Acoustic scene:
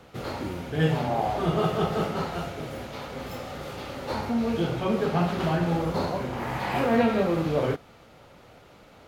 restaurant